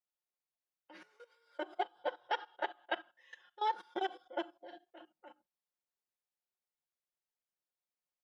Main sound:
laughter